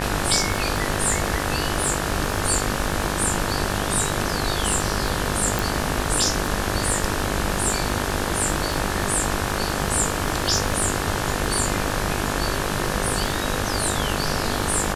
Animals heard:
Rufous-collared Sparrow, Yellow-backed Oriole